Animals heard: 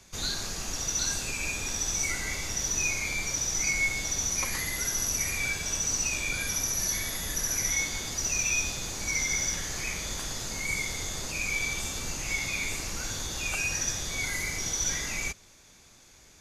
Cinnamon-throated Woodcreeper, Dull-capped Attila, White-necked Thrush